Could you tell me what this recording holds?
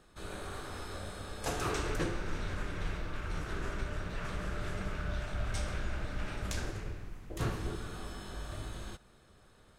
electric hoist
I recorded the sound in the studio of a sculptor Yves Dana. He works with large blocks of marble that he moves from one side to the other of its beautiful space.
electric, factory, hoist, workshop